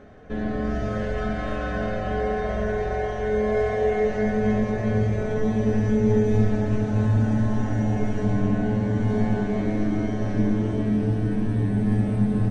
Oh Noise1
A repeated phrase: a granular texture generated in Kontakt, recorded live to disk in Logic and edited in BIAS Peak.
electronic, granular, processed, soundscape, synthesized